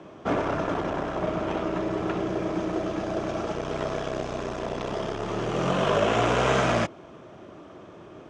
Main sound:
car